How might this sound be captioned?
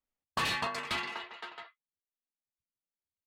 shovel drop on concrete
Sound of a shovel being dropped on a concrete driveway
concrete, drop, Shovel